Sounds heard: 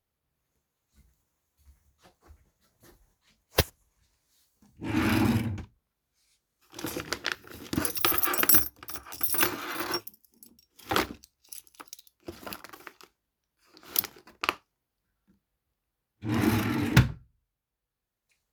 footsteps, keychain, wardrobe drawer open close